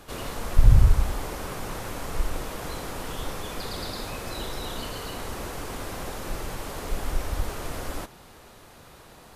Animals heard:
Fox Sparrow